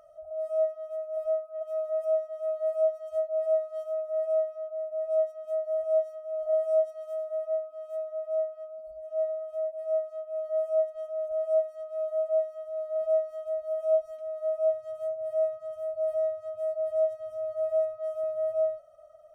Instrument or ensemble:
wine glasses